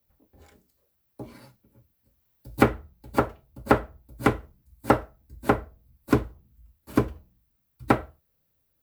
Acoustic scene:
kitchen